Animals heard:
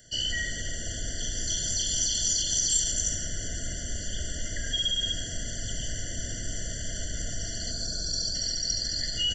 Blackburnian Warbler, Ovenbird, Pine Warbler, Red-eyed Vireo, Wood Thrush